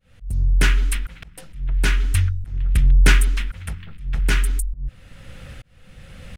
Drumloop A new age starts 1 break - 2 bar - 98 BPM (no swing)
groovy, breakbeat, break, drum-loop, beat